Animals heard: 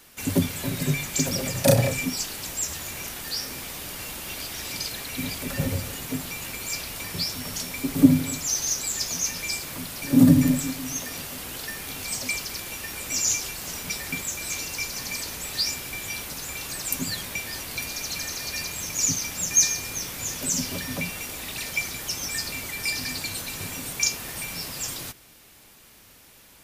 Red-faced Crombec, Speckled Mousebird, Variable Sunbird